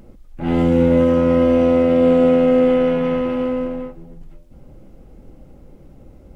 Cello - F2 - bad-richness
Part of the Good-sounds dataset of monophonic instrumental sounds.
instrument::cello
note::F
octave::2
midi note::29
good-sounds-id::4542
Intentionally played as an example of bad-richness